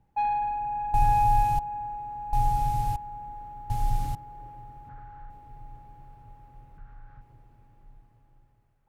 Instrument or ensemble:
grand piano